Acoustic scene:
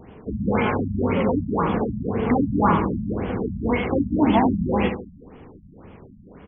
subway